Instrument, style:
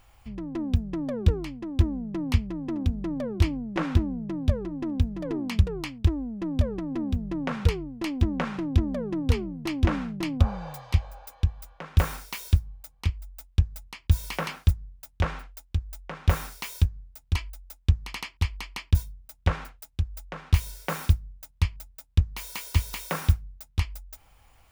drum kit, rock